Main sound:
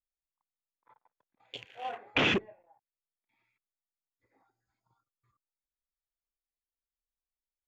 cough